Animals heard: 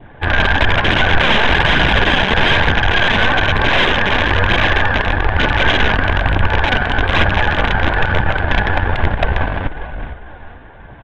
Canada Goose